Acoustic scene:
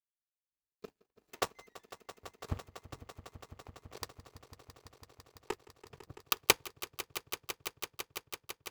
kitchen